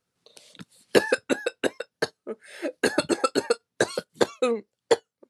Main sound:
cough